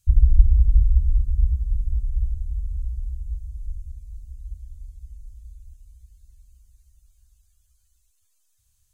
Cinematic Bass Boom
This is a sound I synthesized in Audacity, the details of what I did evade me for it was some time ago, but it sounds like the kind of sound you would use right when you cut into a new scene, probably something that is either breath taking such as an awesome aerial shot over looking a massive forest, or a deeply dramatic and devastating shot, such as one where the bodies of a million soldiers slain by the fearsome enemy are revealed.
This sound is part of the filmmakers archive by Dane S Casperson
A rich collection of sound FX and Music for filmmakers by a filmmaker
Details of Audio
HTZ: 44.1
Source: Synthesized
Also the signal is a bit hot, tends to crack a bit right when it starts on some speaker systems, so watch the levels on this one when you mix it into your stuff
boom, cinematic, Cinematic-Bass, Dark, deep, Deep-Bass, film, Mood, movie, trailer